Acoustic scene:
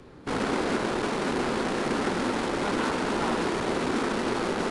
subway